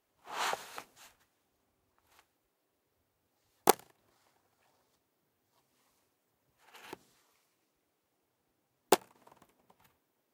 drawing on paper with pencil, paper moving, dropping pencil
Drawing on paper with a pencil (Foley).
Elation KM201 > ULN-2